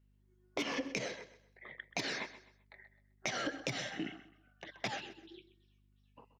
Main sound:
cough